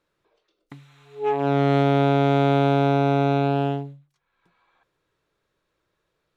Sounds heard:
wind instrument and woodwind instrument, musical instrument, music